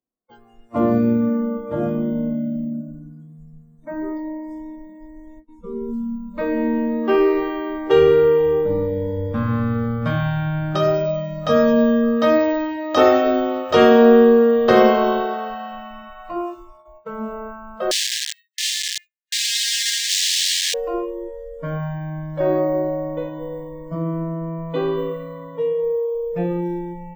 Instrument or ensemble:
solo piano